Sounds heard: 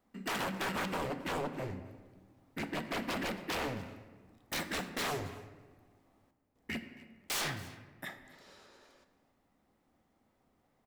cough, respiratory sounds